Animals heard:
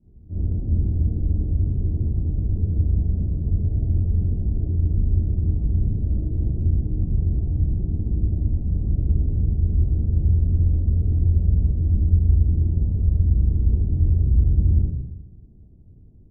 American Robin